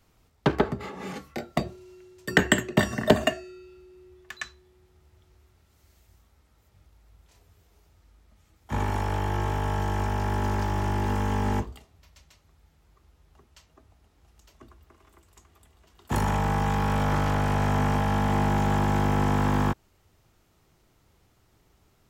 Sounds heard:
coffee machine, cutlery dishes